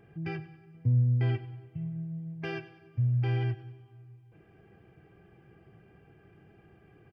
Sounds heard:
electric guitar, guitar, plucked string instrument, musical instrument, music